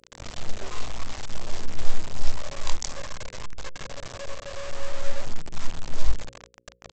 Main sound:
mosquito